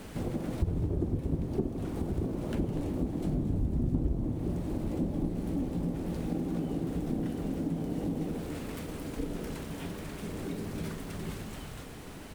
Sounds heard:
thunder, thunderstorm